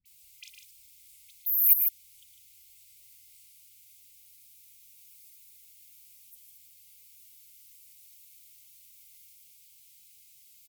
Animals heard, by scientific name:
Poecilimon affinis